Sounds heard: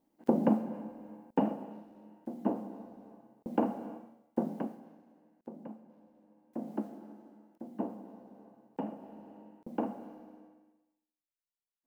thump and thud